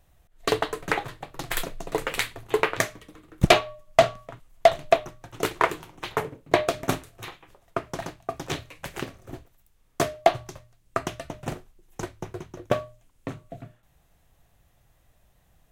Recorded with Minidisc and stereo in ear mics in my livingroom.